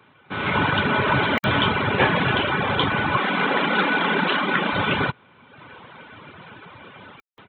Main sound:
pump